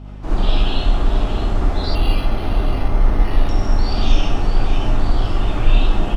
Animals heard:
Black-throated Green Warbler, Red-eyed Vireo